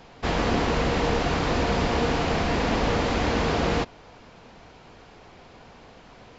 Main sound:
fan